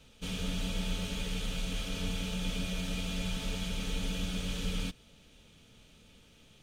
Created using spectral freezing max patch. Some may have pops and clicks or audible looping but shouldn't be hard to fix.
Atmospheric, Background, Everlasting, Freeze, Perpetual, Sound-Effect, Soundscape, Still